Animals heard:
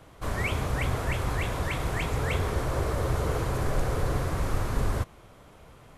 Northern Cardinal